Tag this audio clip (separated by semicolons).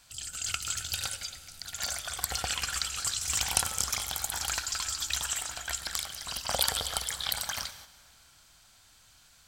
AKGC1000s; bowl; sound-experiment